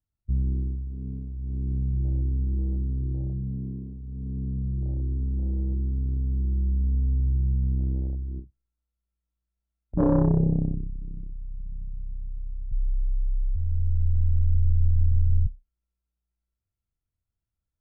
Brass flange drone 2 tones